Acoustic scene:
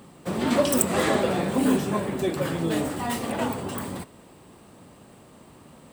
restaurant